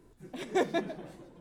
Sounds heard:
laughter, human voice